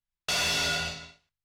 cymbal sample from Proteus FX distorted via Boss GX-700
trash, cymbal, distortion, fx, crash, distorted, drum, sample, tube, proteus, beat